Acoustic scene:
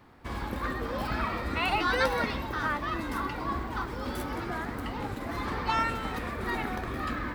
park